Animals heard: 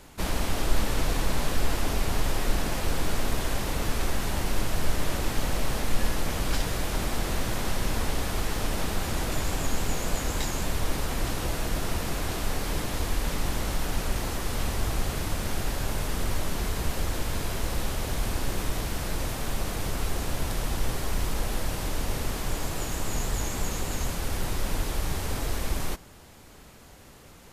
Black-and-white Warbler